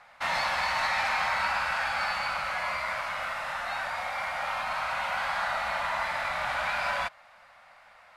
For my 666th upload, here's something rather chilling - several hundreds of people screaming. Created by stitching together nearly 200 of my own recordings of roller coaster screams at Disney's "Expedition Everest". I took the result and pasted it in reverse for added discomfort. Reduced frequencies below 500Hz due to the roller coaster rumbling. A lot of unfortunate cicada clutter in the higher ends, but should probably blend well with other screaming sounds.
An example of how you might credit is by putting this in the description/credits:
And for more awesome sounds, do please check out my sound libraries or SFX store.
The sound was recorded using a "Zoom H1 recorder".
Originally recorded on 9th and 10th August 2017, and edited together in Audacity on 15th March 2018.